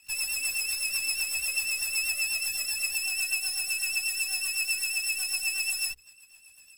Simple lead sound with clarity and some vibrato in the end. Sampled from a ATC-X in E5 key.
clear, lead